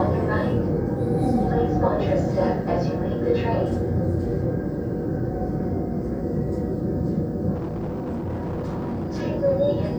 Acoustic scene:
subway